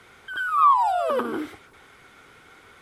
This is Ryan Driver playing the balloon for a recording project
Recorded November 2015 unto an Alesis Adat .